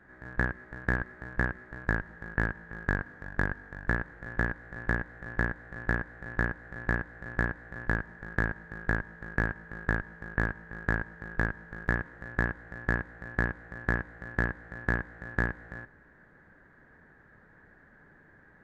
This is the intro-bassline that you need, if you wanna create or mix the electro-track "Happy Siren". This bassline fits to the next two Synths!!!
minimal, synth, bpm, electro-house, delay, 120, electro, bassline, house